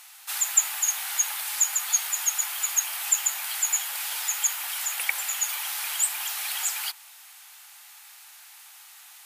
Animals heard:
Mouse-colored Penduline-Tit